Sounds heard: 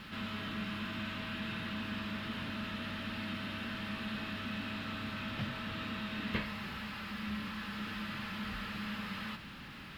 vacuum cleaner